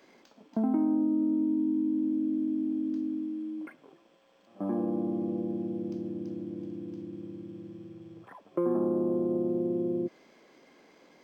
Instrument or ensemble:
electric guitar